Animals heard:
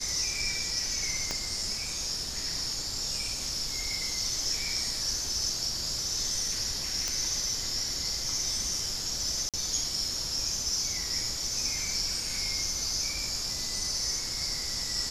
Black-faced Antthrush, Buff-breasted Wren, Hauxwell's Thrush, unidentified bird